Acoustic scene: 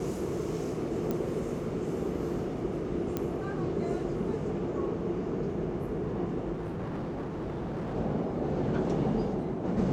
subway